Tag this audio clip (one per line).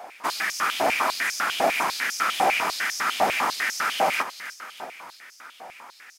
plane
cabin
take-off
airplane